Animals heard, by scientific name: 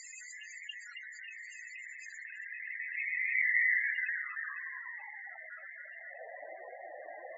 Boana bischoffi, Leptodactylus latrans, Sphaenorhynchus surdus